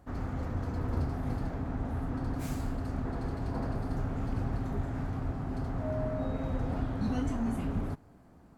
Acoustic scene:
bus